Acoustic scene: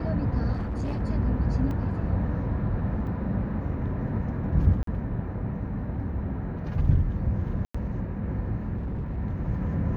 car